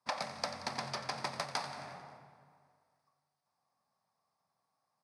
african fill002 bpm130 2bar
african, percussion, loop